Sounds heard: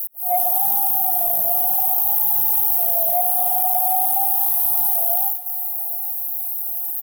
wind